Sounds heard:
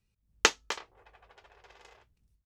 coin (dropping), domestic sounds and home sounds